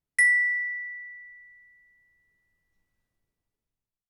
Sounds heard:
marimba and xylophone, mallet percussion, percussion, musical instrument, music